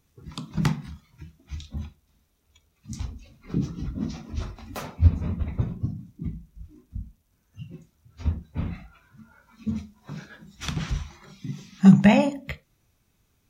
Running Downstairs In The Distance (With Extra!)
Originally used for my video: Curly Reads: Upstairs [Creepypasta]
Recorded with a Iphone SE and edited in Audacity
stairs-down, distant, stairway, wood-stairs, curly-one, indoors, stair-run, run, callum, wooden, stairs, foley, distant-running, footsteps, callumhaylermagenis, run-downstairs, callum-hayler-magenis, wooden-stairs, curlyone